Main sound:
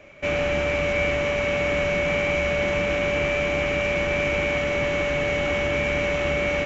pump